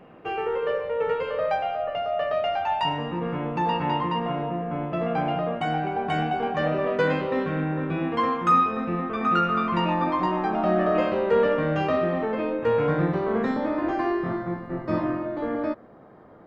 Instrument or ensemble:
solo piano